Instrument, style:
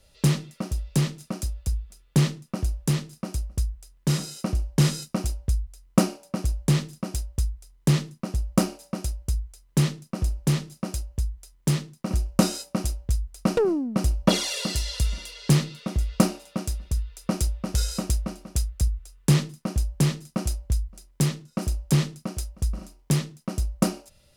drum kit, middleeastern